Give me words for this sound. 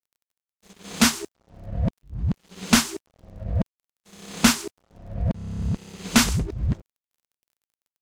Reverse snare percussion loop
8-bit, awesome, game, hit, loops, music, sample, synth, synthesizer, video